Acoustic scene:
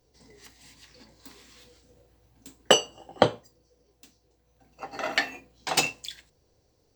kitchen